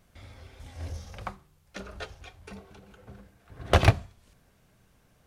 Drawer sliding closed
cloth, fabric, hiss, metal, object, slide, swish